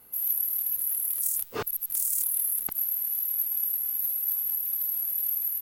Mangled Tape Fodder (excerpt II: "Four, Four, Four, Four")
A short cassette improvisation, recorded Summer 2013 using two Sony hand-held cassette recorders and two circuit-bent Pioneer cassette recorders.
aeu, avant-garde-a-clue, fodder